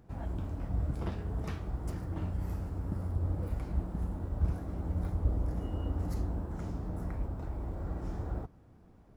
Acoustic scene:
residential area